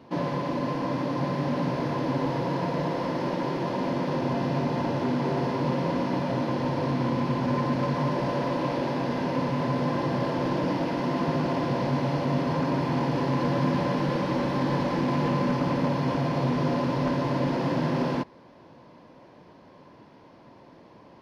a long sound like many little bugs "working" in big wind
atmosphere, dark, drone, pad, space